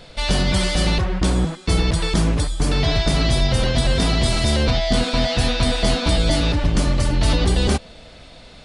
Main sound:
guitar